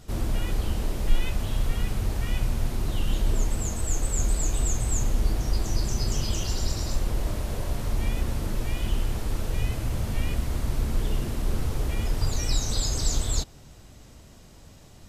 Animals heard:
Black-and-white Warbler, Canada Warbler, Nashville Warbler, Red-breasted Nuthatch, Red-eyed Vireo